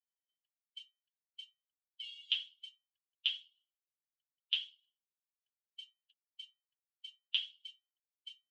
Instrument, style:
drum kit, funk